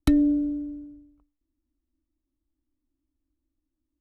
a sanza (or kalimba) multisampled